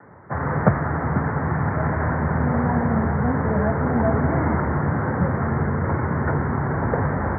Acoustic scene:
residential area